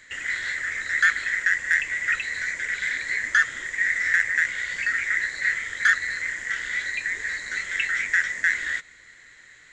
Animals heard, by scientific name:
Boana bischoffi, Boana leptolineata, Scinax perereca